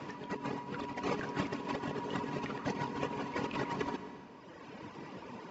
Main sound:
pump